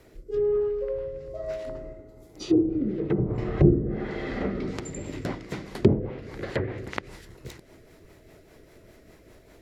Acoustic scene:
elevator